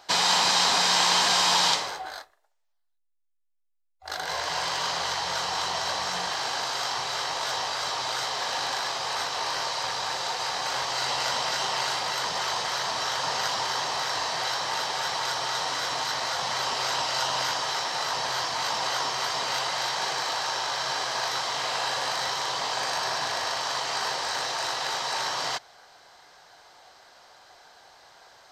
With two different speed settings.